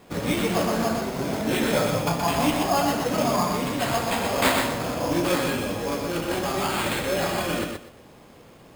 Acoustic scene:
crowded indoor